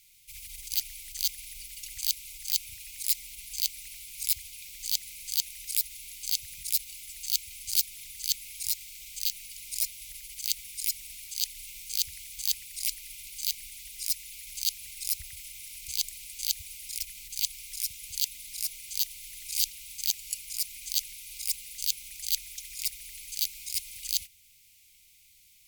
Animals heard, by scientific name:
Tessellana tessellata